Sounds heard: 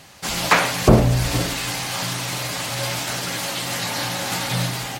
door open close, toilet flushing, vacuum cleaner